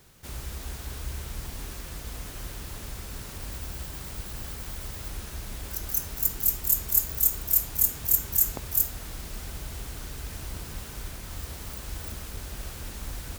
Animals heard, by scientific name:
Modestana ebneri